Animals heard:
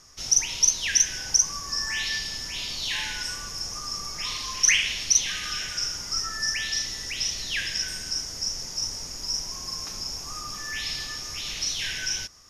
Black-faced Antthrush, Screaming Piha